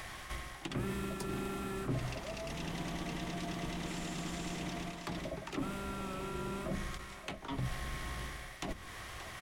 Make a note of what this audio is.
Various mechanical clicks and whirrs from playing, rewinding VHS video tape player (2005). MiniDisc recorder with Sony ECM-DS70P.